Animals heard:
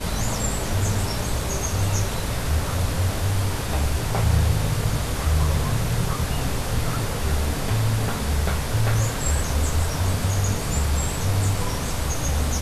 Chestnut-capped Brushfinch